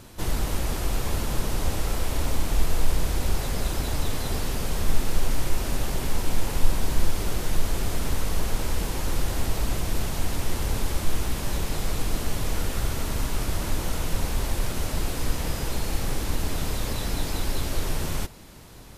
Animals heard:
Black-throated Green Warbler, Yellow-rumped Warbler